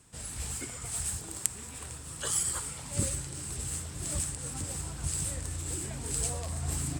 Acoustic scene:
residential area